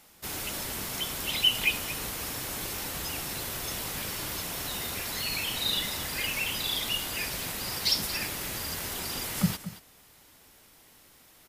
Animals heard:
African Paradise-Flycatcher, Common Bulbul, White-browed Robin-Chat